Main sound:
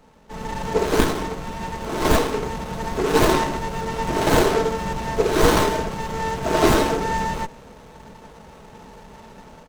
slide rail